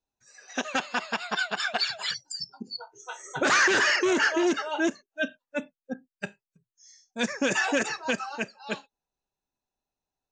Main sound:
laughter